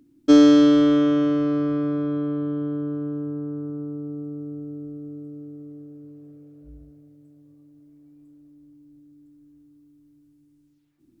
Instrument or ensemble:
harpsichord